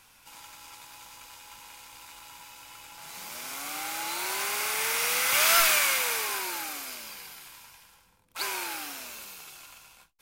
Futuristic Drill Machine
Slightly designed sound recorded using a drill. Perfect for robot sounds, machines, sci-fi and servo motors.
robotic, whir